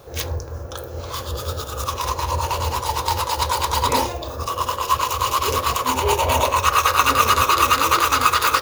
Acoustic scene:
restroom